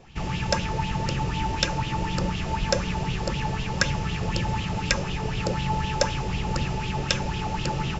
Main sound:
valve